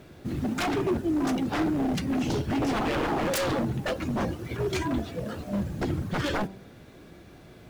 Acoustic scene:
residential area